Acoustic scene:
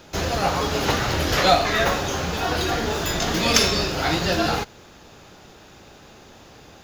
crowded indoor